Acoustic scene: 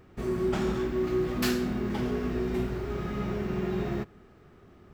cafe